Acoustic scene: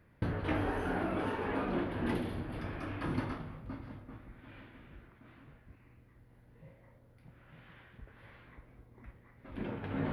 elevator